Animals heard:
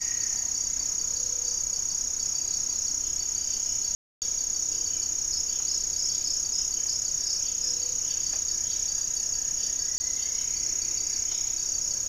Amazonian Trogon, Gray-fronted Dove, Plumbeous Antbird, Rufous-fronted Antthrush, Striped Woodcreeper